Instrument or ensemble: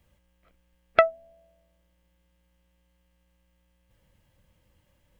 electric guitar